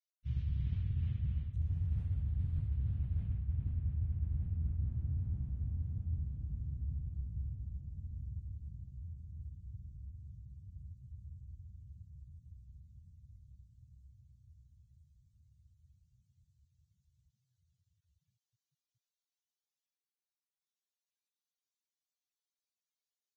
This is my sonic representation of the Big Bang I made for a theater project in Switzerland.